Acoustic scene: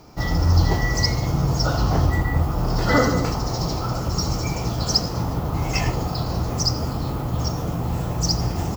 residential area